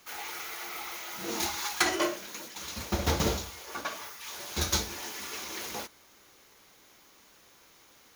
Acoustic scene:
kitchen